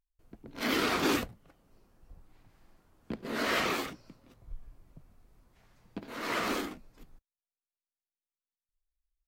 OWI Cardboard scratch
long nails scratching cardoard